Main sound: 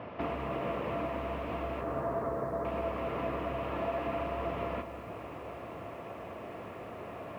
fan